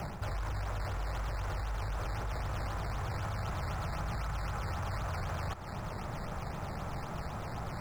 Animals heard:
Northern Cardinal